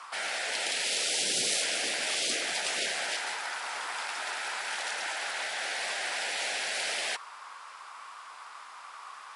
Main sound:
waves